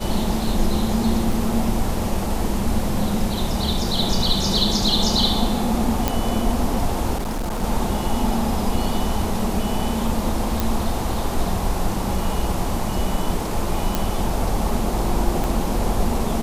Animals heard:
Black-throated Green Warbler, Ovenbird, Red-breasted Nuthatch